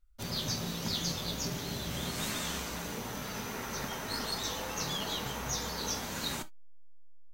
pajaritos morning
birds morning house
birds, house